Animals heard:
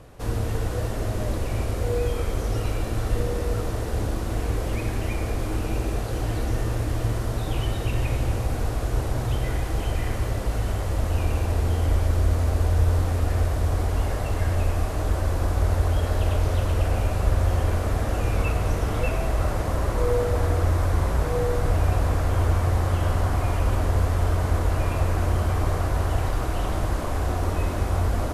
Mourning Dove, unidentified bird